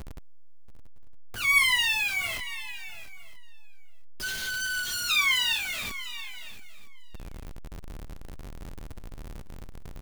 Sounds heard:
bird vocalization and bird call and bird song, bird, wild animals, animal